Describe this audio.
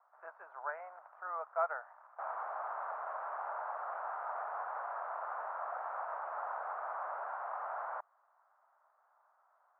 FIELD LA Rain Park Water in gutter 01
Rain recorded in Los Angeles, Spring 2019.
Water running through a gutter in Griffith Park.
Los-Angeles, water, field-recording, rain, AudioDramaHub